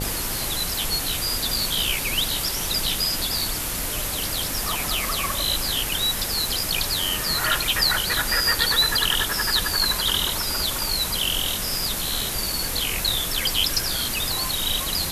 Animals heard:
Erckel's Francolin, Eurasian Skylark, Wild Turkey